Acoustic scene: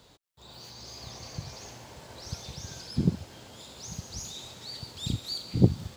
park